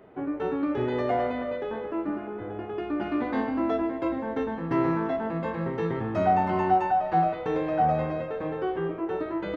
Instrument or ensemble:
solo piano